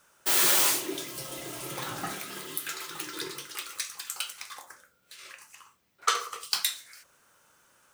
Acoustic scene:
restroom